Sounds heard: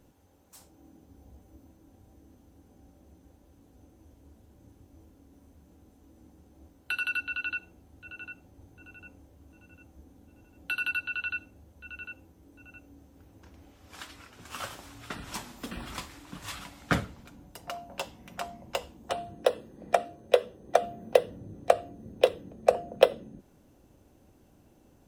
footsteps, light switch, phone ringing